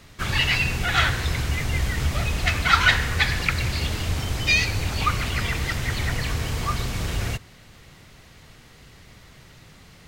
Recorded January 2013 at a beutiful pink salt lake in Western Australia.